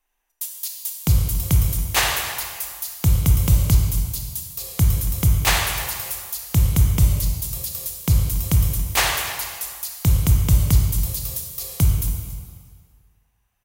On Road 32bars NO MIX
Made in FL Studio 10s FPC drum machine plugin and do not know how to, if possible apply each shot to the mixer so this is UNMIXED